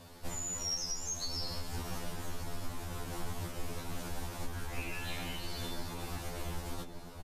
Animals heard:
Brown Creeper, Ovenbird, Red-breasted Nuthatch, Swainson's Thrush